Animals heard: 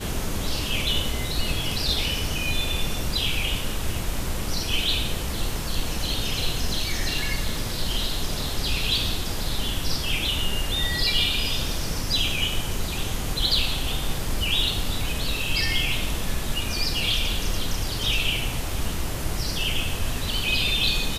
Hermit Thrush, Ovenbird, Red-eyed Vireo, Wood Thrush